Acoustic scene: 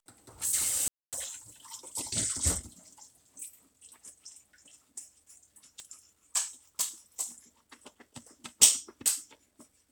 restroom